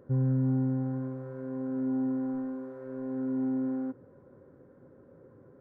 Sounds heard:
organ, keyboard (musical), musical instrument, music